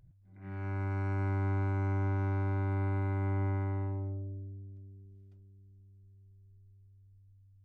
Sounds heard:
bowed string instrument, musical instrument, music